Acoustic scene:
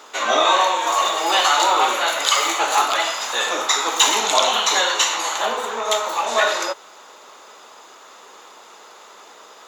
restaurant